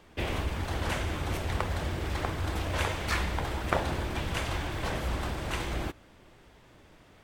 Loading Ute Flat Bed Truck in a large shed
Loading various items onto the metal flat bed of a ute or pick-up truck.
Alex Fitzwater/needle media 2017
bang, car, clang, equipment, garage, load, metal, metallic, packing, shed, stuff, tools, vehicle, warehouse